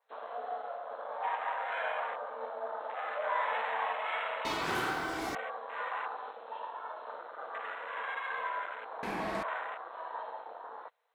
school ambience
I've recorded a school building during a break. Children are going up and down the stairs.
children, field-recording, school